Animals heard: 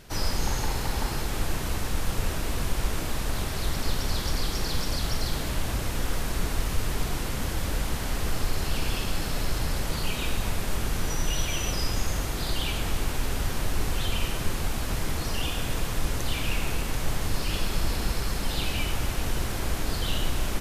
Black-throated Green Warbler, Ovenbird, Pine Warbler, Red-eyed Vireo, Yellow-bellied Sapsucker